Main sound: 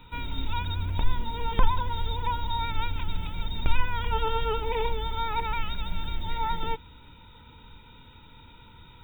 mosquito